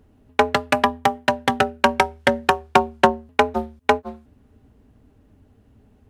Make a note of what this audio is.
Pipe-Drum
Recorded plastic sectioned pipe unfolding. Nice rhythmic percussion.
percussion, pipe, pipe-sound, plastic, plastic-pipie-sound, rythm